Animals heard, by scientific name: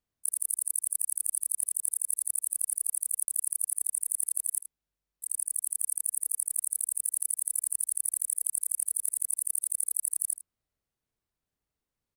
Tettigonia viridissima